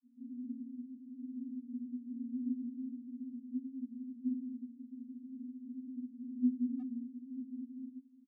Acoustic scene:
subway station